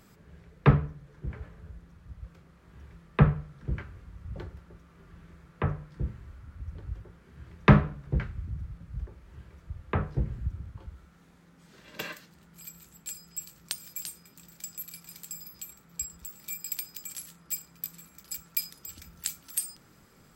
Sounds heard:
keychain, wardrobe drawer open close